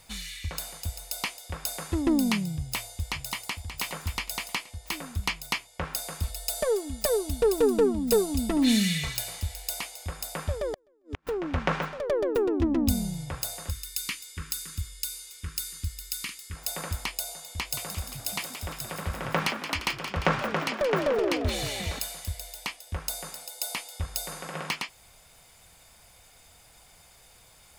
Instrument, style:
drum kit, latin